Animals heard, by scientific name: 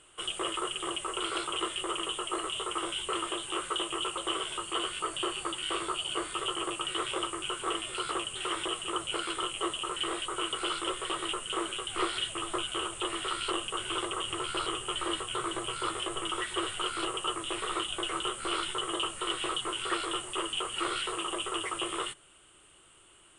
Boana bischoffi, Boana faber, Scinax perereca, Sphaenorhynchus surdus